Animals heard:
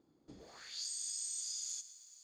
unidentified bird